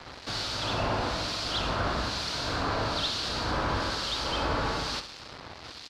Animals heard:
Red-eyed Vireo